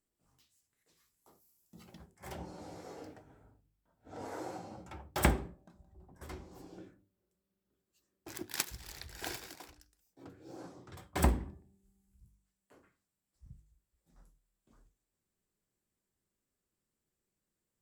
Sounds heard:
footsteps, wardrobe drawer open close